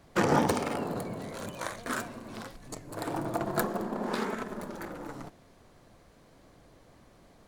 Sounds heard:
skateboard, vehicle